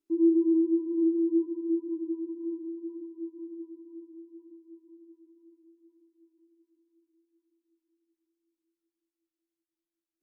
eery ambience
downtempo background ambiance for suspense